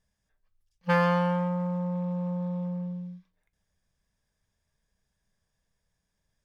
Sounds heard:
wind instrument and woodwind instrument, musical instrument, music